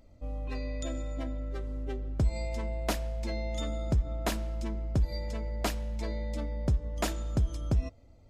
Beat Background Music Loop
Genre: Beat
I made a beat for game background music that can be use to anybody. Anyway I'm using FL Studio with free Sample Pack and presets.